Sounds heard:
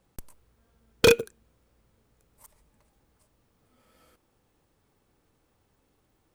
burping and eructation